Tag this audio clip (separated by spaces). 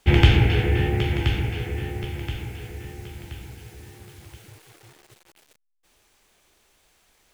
fx voice mystical hit